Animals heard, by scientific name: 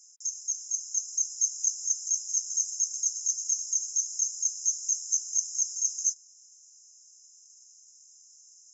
Anaxipha tinnulenta